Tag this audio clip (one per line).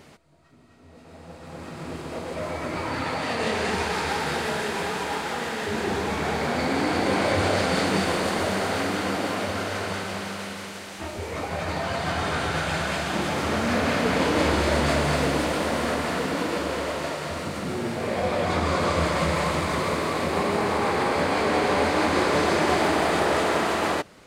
weird
futuristic
fantasy
sci
magical
strange
future
fi